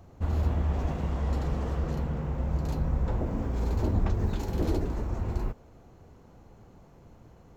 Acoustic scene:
bus